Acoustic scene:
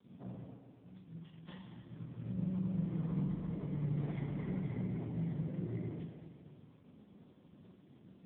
elevator